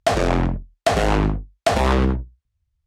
Another kick I found from my project backup files. 2013-2014 Stuff.
Created by me from a default drumazon 909 sample, used a wide variety of effects from both FL Studio and Apple Logic Studio.
hardstyle, kick